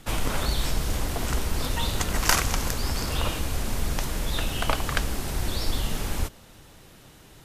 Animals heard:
Red-eyed Vireo